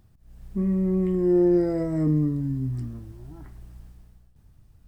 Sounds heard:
human voice